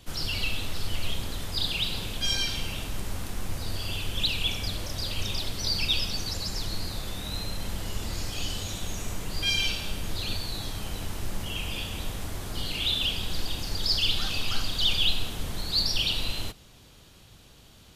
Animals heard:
American Crow, Black-and-white Warbler, Blue Jay, Chestnut-sided Warbler, Eastern Wood pewee, Mourning Warbler, Ovenbird, Red-eyed Vireo